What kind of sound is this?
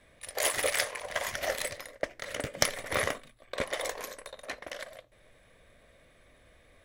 Glass-Handling
Handling broken glass, recorded with Neumann TLM103
pieces, handling